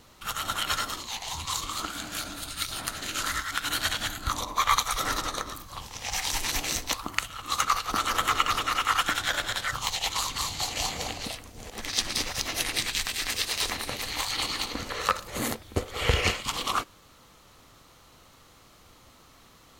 Cleaning teeth with toothbrush.
cz, cleaning, tooth, hygiene, panska, toothbrush, teeth, bathroom, brushing